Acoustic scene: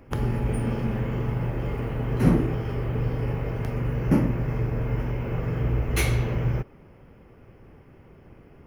elevator